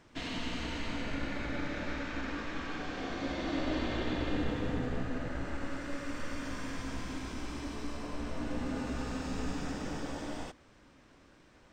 Creepy Ambient Sound
Ambient, background-sound, creepy, scary